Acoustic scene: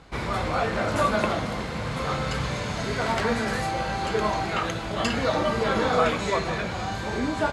crowded indoor